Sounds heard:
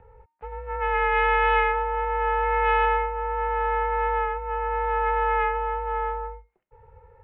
trumpet, brass instrument, musical instrument, music